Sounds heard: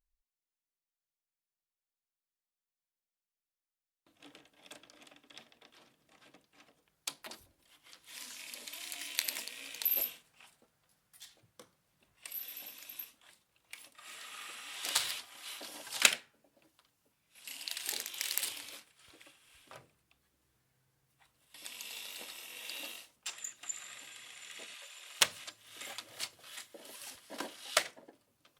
footsteps, window open close